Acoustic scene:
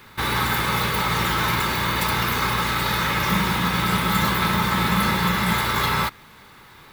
restroom